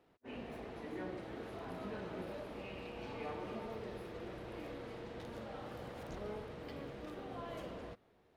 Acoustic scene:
crowded indoor